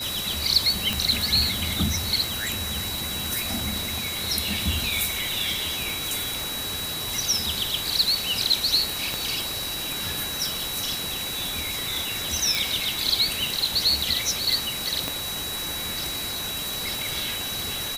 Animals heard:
Brimstone Canary, White-browed Robin-Chat